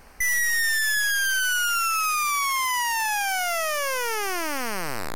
Sweep 2000-20Hz
20, hz, sweep